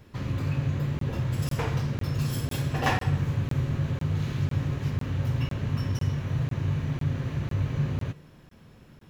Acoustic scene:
restaurant